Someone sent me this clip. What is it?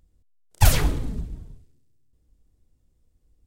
Recorded with Rode SE3
Rubbed fingers of bass guitar strings and sped up, also moved objects past the microphone quickly for a wooshing sound and pitch shifted heavily to create distortion.